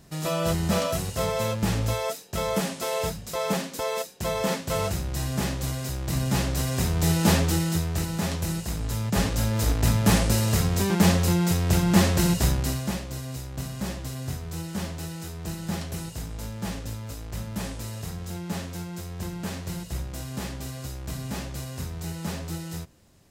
This sound was recorded December 11, 2013, using an Alesis QS8, a Roland 550W Keyboard Amp, the DM1 App for the iPad 2, an M-Audio PreAmp, and MultiTrack Recording Software: Sonar 6 Studio.